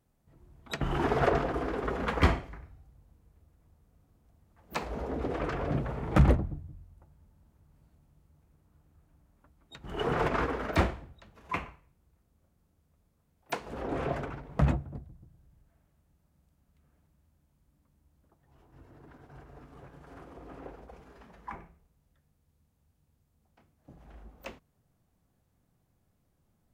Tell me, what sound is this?
Liukuovi, laiva / Sliding door, wooden, on a bridge of a small ship, open and close, various
Puinen liukuovi pienen laivan komentosillalla, auki ja kiinni. Erilaisia.
Paikka/Place: Suomi / Finland / Hamina
Aika/Date: 01.10.1984